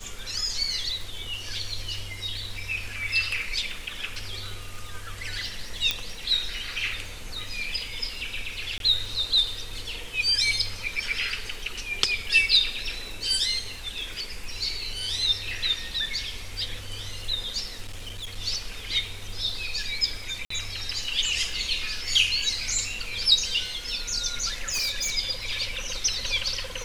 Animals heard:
Apapane, Hawaii Akepa, Hawaii Amakihi, Hawaii Creeper, Iiwi, Japanese Bush Warbler, Omao, Warbling White-eye